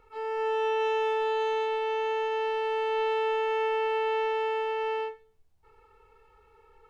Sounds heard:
bowed string instrument, musical instrument, music